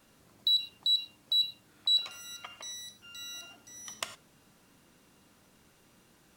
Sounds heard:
alarm